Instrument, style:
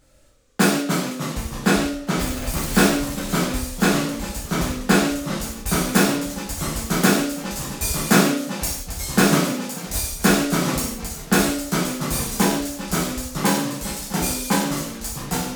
drum kit, funk